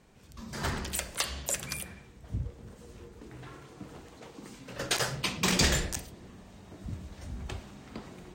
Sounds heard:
door open close, footsteps